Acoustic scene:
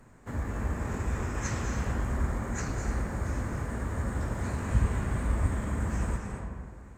residential area